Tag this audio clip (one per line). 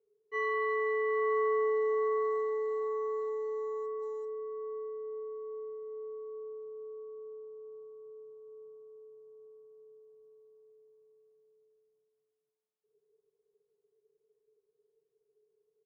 bell
metallic